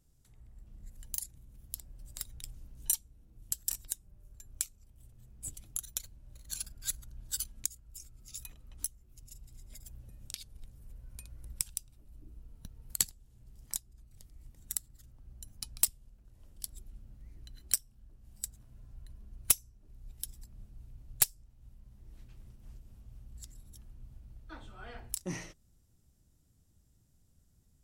Spoons beating
Anhembi, Beating, Cutlery, Spoons